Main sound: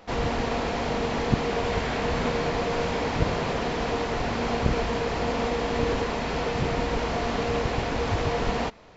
fan